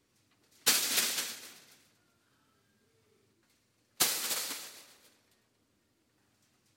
Metal light dropping into medium bin x6
Light gauge metal frames dropping onto scrap pile
Factory, Industrial, Metalwork, Metal